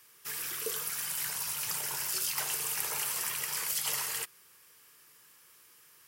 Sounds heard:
running water